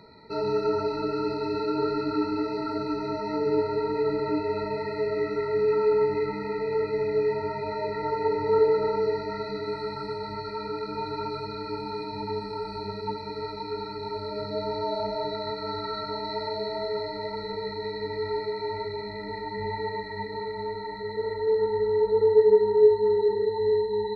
howling terror
a droning, somewhat howling sound